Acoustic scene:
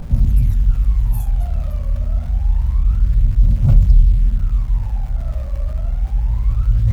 car